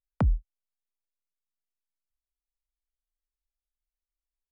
SwarajiwaTH Kick
Kick/bass drum